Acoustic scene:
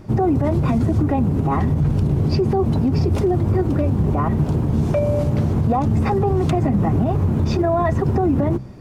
car